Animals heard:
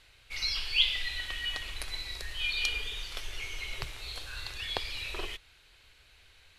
Apapane, Iiwi